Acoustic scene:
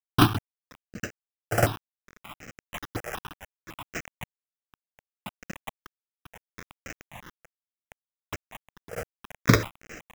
kitchen